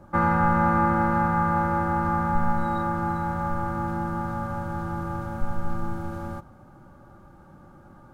Grandfather clock 2
Grandfather Clock - Westminster chimes - just chimes - NO clock ticking - recorded with Zoom H4